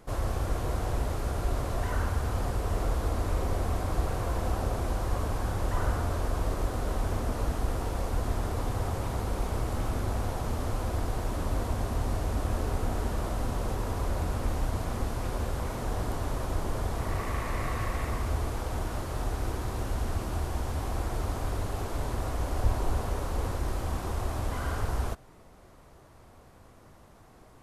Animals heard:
Red-bellied Woodpecker, unidentified bird